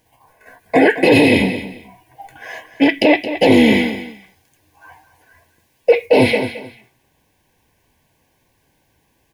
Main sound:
throat clearing